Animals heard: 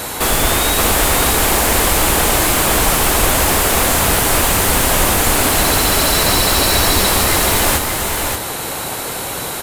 Eastern Wood pewee, Pine Warbler